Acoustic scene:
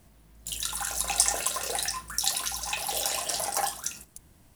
restroom